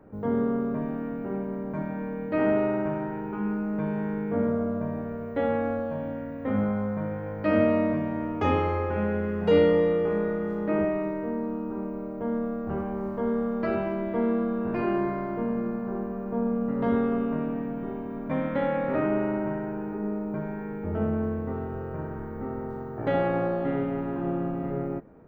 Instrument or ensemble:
solo piano